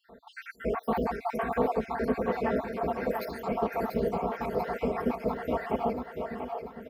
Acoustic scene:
crowded indoor